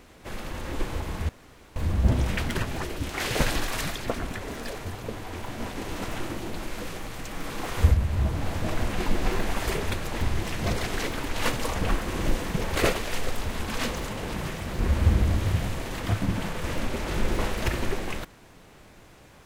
Sea (swirl)
Field-recording, Sea, Swirl, Waves